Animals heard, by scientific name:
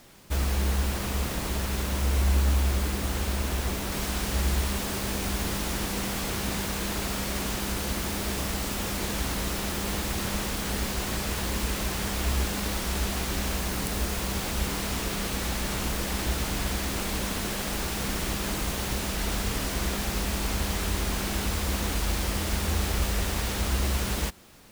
Chorthippus apricarius